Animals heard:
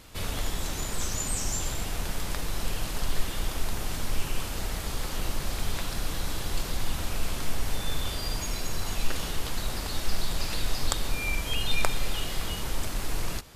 Blackburnian Warbler, Hermit Thrush, Ovenbird